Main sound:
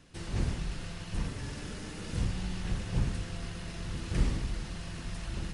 truck